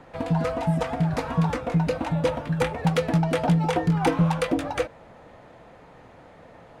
Group of Cuban drummers performing Santeria style drumming surrounded by a lot of listeners from Latin America, drinking Cuban rum, talking and commenting the performance. The recording was made during the Berlin Carnival of Cultures in 2011, Bluecherplatz in the quarter of Kreuzberg. Zoom H4n